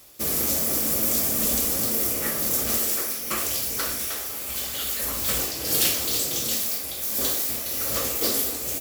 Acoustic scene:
restroom